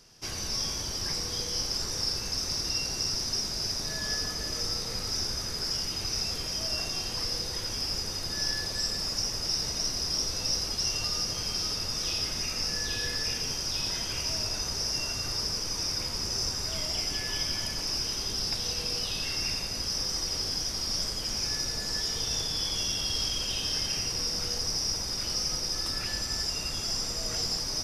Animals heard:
Blue-headed Parrot, Buff-throated Saltator, Chestnut-winged Foliage-gleaner, Plumbeous Pigeon, Russet-backed Oropendola, Striped Cuckoo, Thrush-like Wren, Undulated Tinamou, White-winged Becard